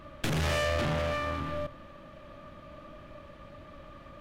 screechy guitar thing
A random sound from the guitar.
distortion, effect, electric, guitar